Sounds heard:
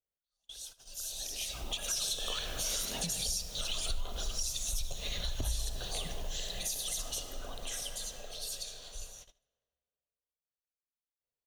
whispering, human voice